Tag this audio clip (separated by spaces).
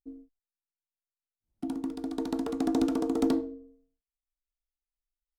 conga drum latin percussion roll